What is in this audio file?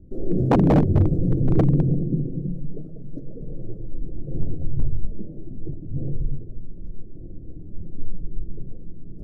Sea-waves splash gully-090714
Recording of waves in gully. Tascam DR-100
coast, shore, field-recording, monster, sea, gully, gargle, waves